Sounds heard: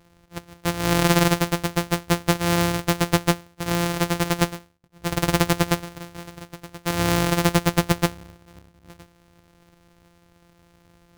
bird vocalization and bird call and bird song, bird, wild animals, animal